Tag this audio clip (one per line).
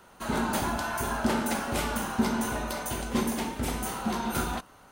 percussion
indonesia
singing
birthday
sundanese